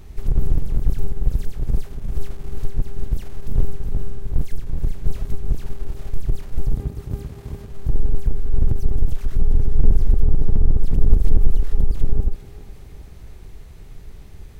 tiny interference unwanted accidental sound from recording of rain amplified and processed
melbourne, rain, field, technology, dystopia, glitch, recording, interference